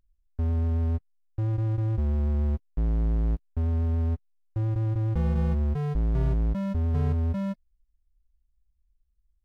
Rivalry - 8 bit music loop
A short 8 bit music loop.